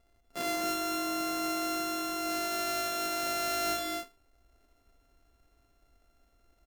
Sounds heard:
bowed string instrument, musical instrument, music